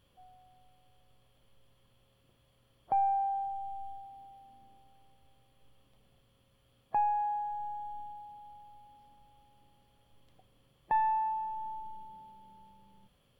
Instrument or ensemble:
electric guitar